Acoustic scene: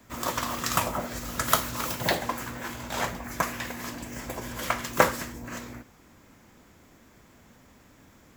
kitchen